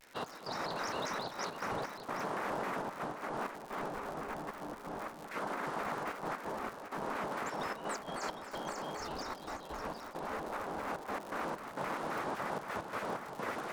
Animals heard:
American Goldfinch